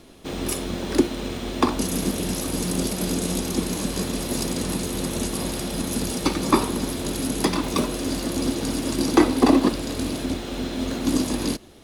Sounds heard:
cutlery dishes, running water